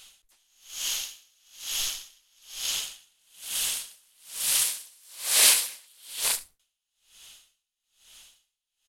splashing the water round and round from a hose
hose, splash, water